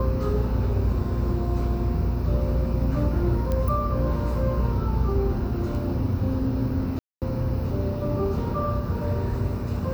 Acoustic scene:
cafe